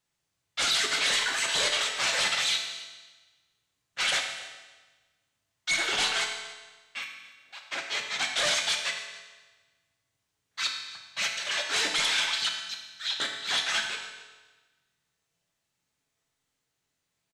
Sat in the back seat of a SUV with rubber floor mats when it had been raining. This tremendously annoying squeak happened, and so when we got to where we were going I recorded several on my Samsung phone.
floormat, noise, rubber, squeak